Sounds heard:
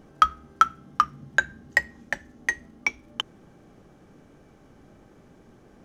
marimba and xylophone, mallet percussion, percussion, musical instrument, music